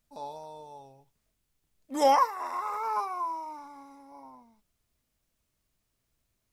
Robin - Frog
Different emotions of a cartoon/anime style frog in a war game.
animal, cartoon, character, english, frog, game, game-voice, language, quack, scream, shout, speak, vocal, voice